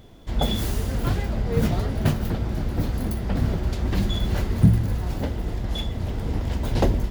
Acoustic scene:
bus